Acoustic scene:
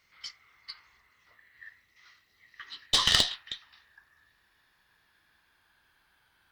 elevator